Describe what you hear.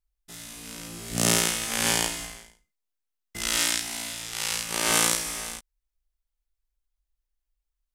Electric Source
Buzzing, Buzz, Electricity